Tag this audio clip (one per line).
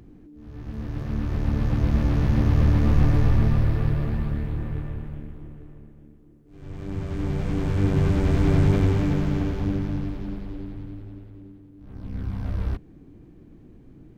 scary
space
beam
evil
stranger
low
sci-fi
weird
scifi
laser
science
bladerunner
things
scan
creepy
fiction
droid
alien
epic
tone
futuristic